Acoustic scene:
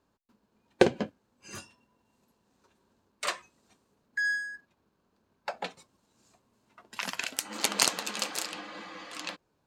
kitchen